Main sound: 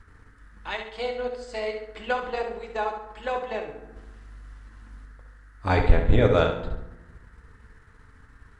speech